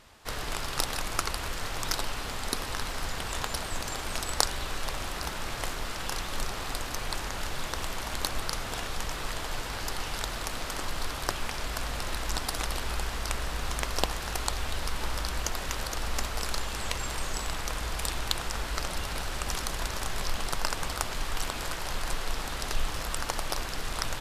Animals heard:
Blackburnian Warbler